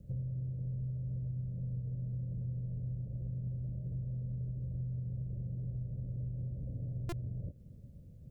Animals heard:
American Robin, Northern Cardinal, Swamp Sparrow